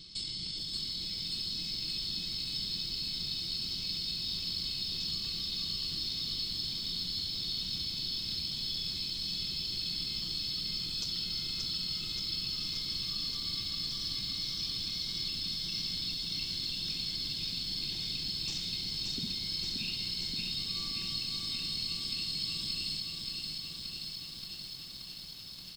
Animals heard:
Cinereous Tinamou, Rufous-fronted Antthrush